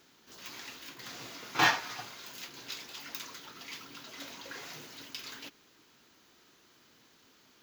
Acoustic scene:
kitchen